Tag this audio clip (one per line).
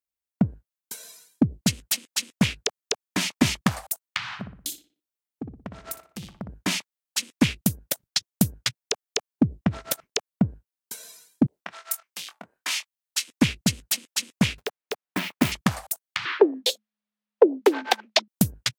atmos
ambient
Loop
soundtrack
ambience
cool
atmosphere
soundscape